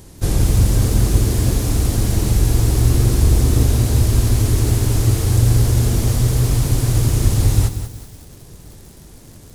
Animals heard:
American Crow